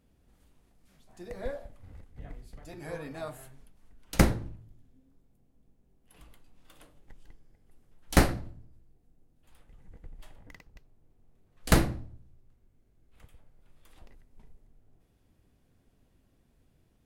Door Slams and Opens2
A selection of door opens and slams. Standard office panel door. Room noise removed with RX7
Stereo, recorded on a Zoom
close, slamming, opening, closing, door, open, slam